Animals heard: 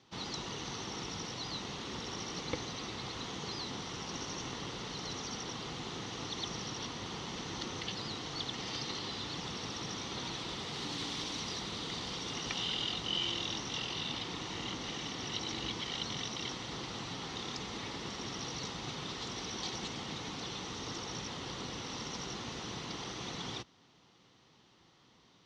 African Jacana